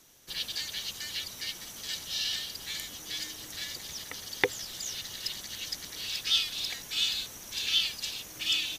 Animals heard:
Egyptian Goose